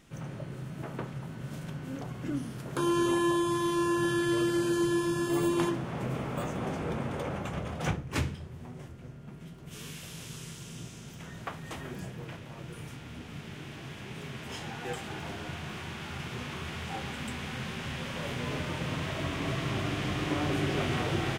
017-Inside Parisian metro going
Line 1, 2012, Blumlein stereo recording (MKH 30)
go, inside, metro, Parisian